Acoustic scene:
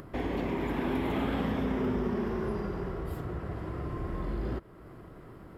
street